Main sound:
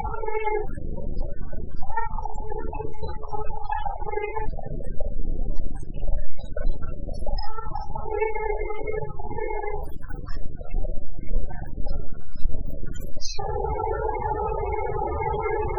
mosquito